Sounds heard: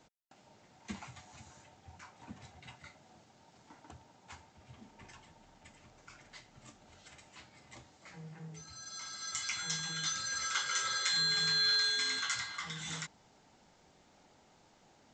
cutlery dishes, keyboard typing, phone ringing